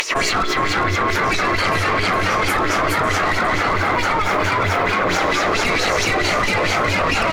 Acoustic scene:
subway